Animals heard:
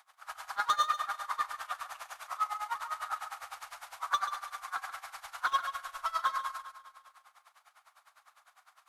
Canada Goose